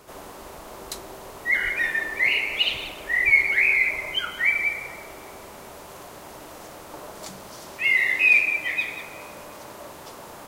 Blackbird Sweden short
A blackbird singing at night. Short version. Recorded in Sweden during springtime.
bird, song, koltrast